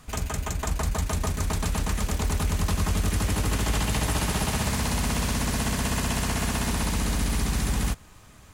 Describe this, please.
Tractor Kleinland Pony
Sounds from the engine of a Kleinland Pony,
recorded on February, 19th 2015,
at Traktormuseum in Uhldingen at Lake Constance / Germany
Kleinland Pony facts:
Year: between 1949-1959
9 Horsepower